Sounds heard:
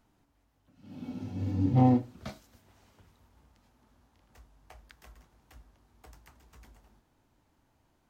keyboard typing